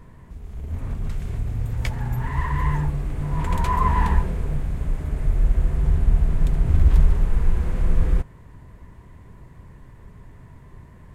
Ford Mustan pulling away on asphalt, tyres screeching // Ford Mustang, lähtö asfaltilla, renkaat ulvovat
Starting motor, pulling away on asphalt tyres screeching, some driving, fade out.
Recorded inside of a car.
Käynnistys autossa, lähtö renkaat ulvoen asfaltilla, ajoa mukana vähän matkaa, häivytys. Nauhoitettu auton sisältä.
Paikka/Place: Suomi / Finland / Nummela.
Aika/Date: 1990.